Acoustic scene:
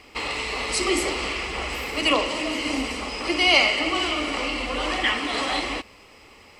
subway station